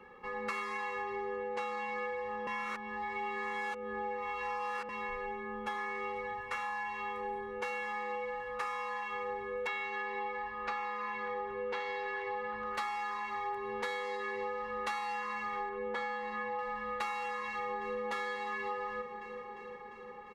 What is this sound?
Churches of Ohrid 1
Churchbells in Ohrid Macedonia
field-recording, ohrid